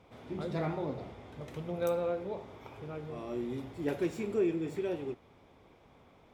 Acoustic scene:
restaurant